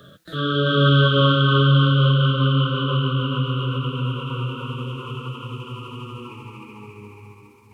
This is a sound I synthesized using ZynAddSubFX. I had to keep it around after I accidentally created it while playing around. It sounded a lot like this noise in the game series known as "Myst" specifically it reminds me of the sounds in "Riven" (the sequel to Myst) when you travel through books. If you played the game that will all make sense and if not and you are really bored and like puzzles those are amazing games :-)
This sound is part of the filmmakers archive by Dane S Casperson
A rich collection of sound FX and Music for filmmakers by a filmmaker
Tech Specs
HTZ: 44.1
Source: Synthesized (in ZynAddSubFX)